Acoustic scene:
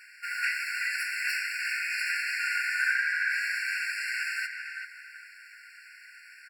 cafe